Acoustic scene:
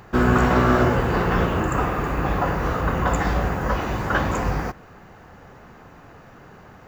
residential area